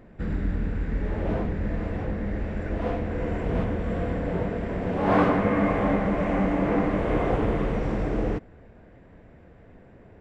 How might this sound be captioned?
Dark Scape Temple